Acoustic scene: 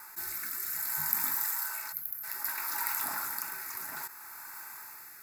restroom